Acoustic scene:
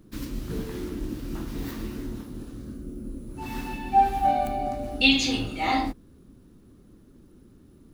elevator